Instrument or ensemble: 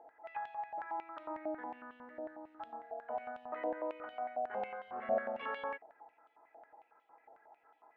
solo piano